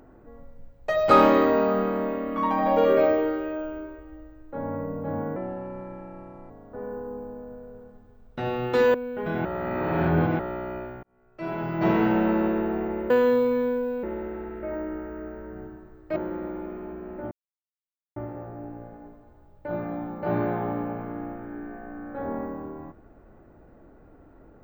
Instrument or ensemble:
solo piano